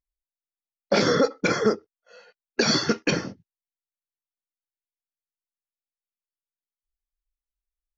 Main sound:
cough